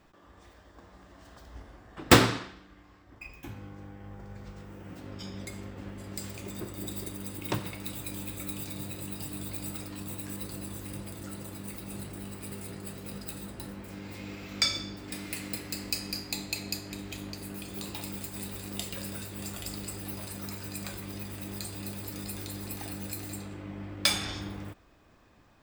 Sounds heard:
cutlery dishes, microwave